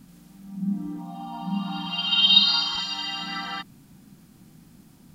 ambient key swirl
Looping, swirling, sweeping, echoey, ambient keyboard sound.
The result of an experiment one night with a Korg Z1 and a pile of VST stuff. Unfortunately I only experimented with it in one key =(
Will also loop nicely in a kind of moody, urban, dubsteppy way at around 67-70bpm.
ambient, atmosphere, dark, dreamy, dubstep, evolving, pad, smooth, swirling, swirly, urban